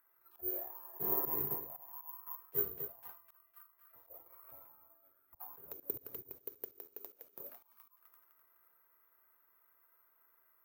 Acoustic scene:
kitchen